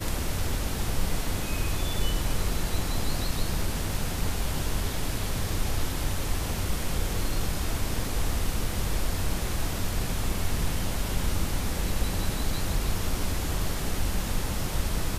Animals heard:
Hermit Thrush, Yellow-rumped Warbler